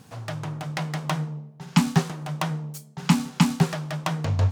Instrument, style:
drum kit, neworleans